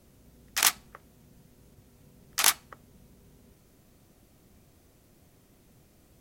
DSLR Sutter
Foley recording of a Canon DSLR, 80D camera.